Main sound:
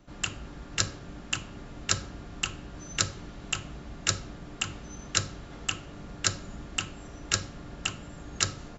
valve